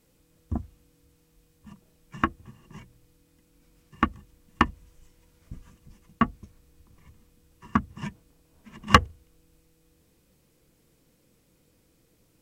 Foley: open/close small wooden footlocker. Rummaging through toys.
rummaging, toys, box